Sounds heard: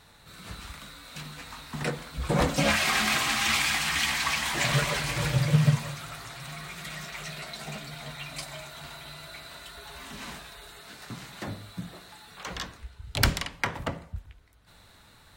door open close, toilet flushing